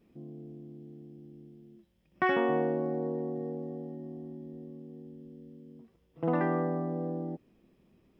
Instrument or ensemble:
electric guitar